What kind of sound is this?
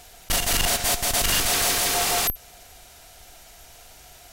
These are TR 505 one shots on a Bent 505, some are 1 bar Patterns and so forth! good for a Battery Kit.
505, a, beatz, bent, circuit, distorted, drums, glitch, hammertone, higher, hits, oneshot, than